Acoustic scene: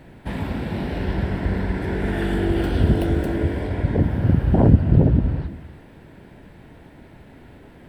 residential area